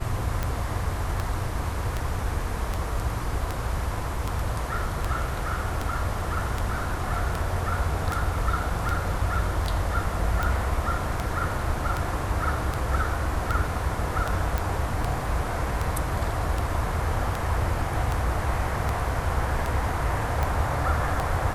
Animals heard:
American Crow